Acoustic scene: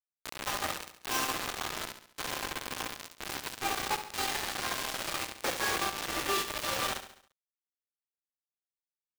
cafe